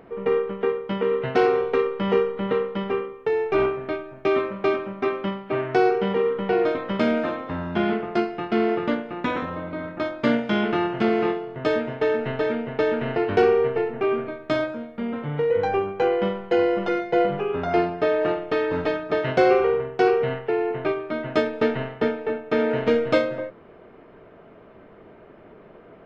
Song1 PIANO Do 4:4 120bpms
120, beat, blues, bpm, Chord, Do, HearHear, loop, Piano, rythm